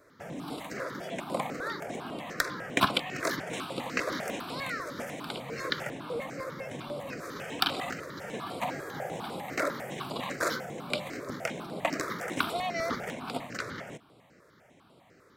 This is a field recording of the entrance of MACBA museum of Barcelona. There are a lot of skaters. Micro: AUDIO-TECHNICA condenser (mono) AT835b in a DAT SONY TCD-D7. Edit: PROTOOLS. Place: Macba, Barcelona, Catalonia, Spain.
macba, skateboarding, skate